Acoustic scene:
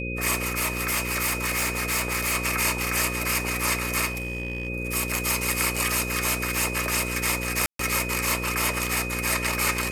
kitchen